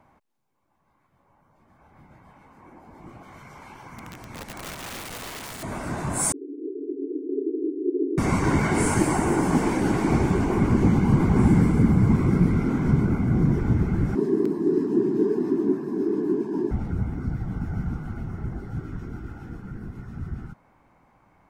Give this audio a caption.
Fantasy Train Passage
A train from other lands passes by and fades into a dark far machinery rumble.
sci, science-fiction, futuristic, machinery, passing, engine, sci-fi, scifi